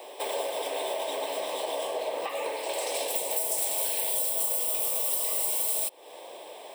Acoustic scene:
restroom